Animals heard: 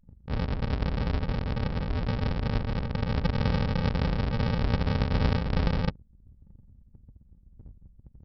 Chestnut-capped Brushfinch